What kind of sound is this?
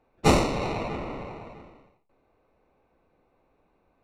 Short, low resolution, white noise with volume and filter envelope. 8-bit Atari game explosion.